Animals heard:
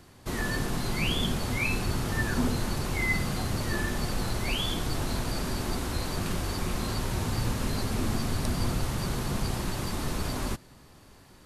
Yellow-backed Oriole